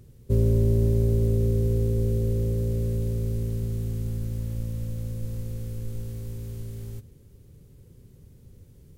A plastic ruler stuck in piano strings recorded with Tascam DP008.
Une règle en plastique coincée dans les cordes graves du piano captée avec le flamboyant Tascam DP008.
piano, detuned, prepared